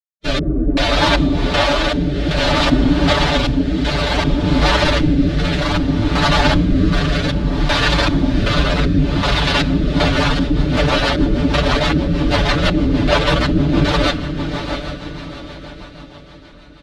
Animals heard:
Black-capped Chickadee